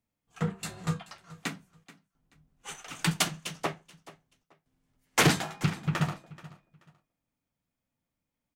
plastic small tools drop
Some small plastic tools being dropped on a wood floor.
Recorded with a Blue Yeti mic, using Audacity.